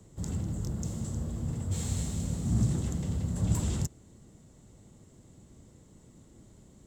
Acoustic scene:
bus